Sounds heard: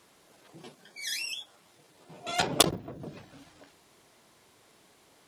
squeak, slam, door, domestic sounds and home sounds